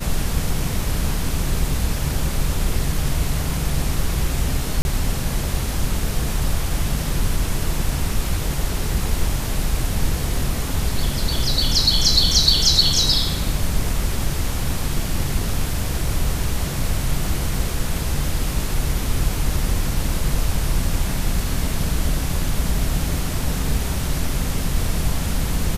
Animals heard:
Black-throated Green Warbler, Ovenbird